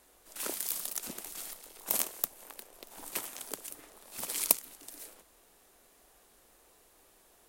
pine-forest--ww2-soldier--walk--twigs
Soldier in World War II gear walks in a Finnish pine forest. Summer.
grass, soldier, forest, metal, rustle, foley, branches, field-recording